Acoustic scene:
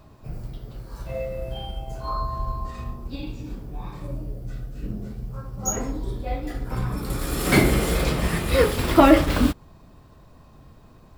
elevator